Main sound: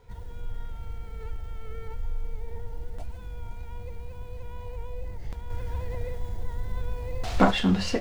mosquito